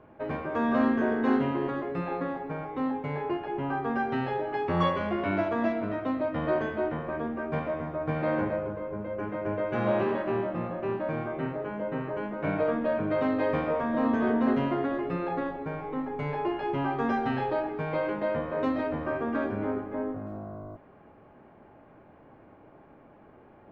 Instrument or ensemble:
solo piano